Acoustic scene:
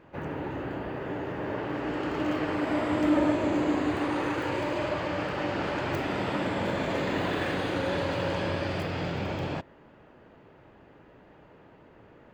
street